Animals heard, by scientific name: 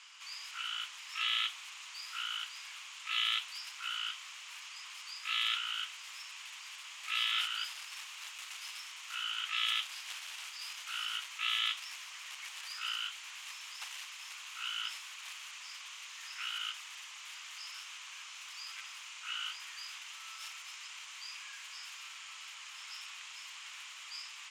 Scinax perereca